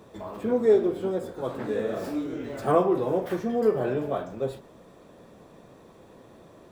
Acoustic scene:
restaurant